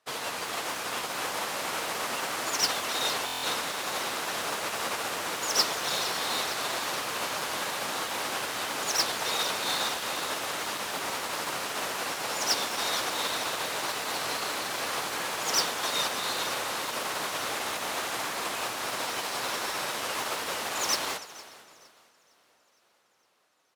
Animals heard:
Mountain Chickadee, Yellow-rumped Warbler